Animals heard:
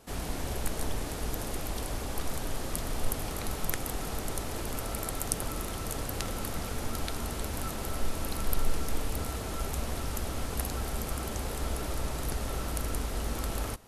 Canada Goose